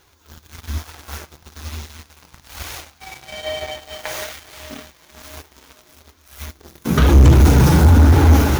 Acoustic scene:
elevator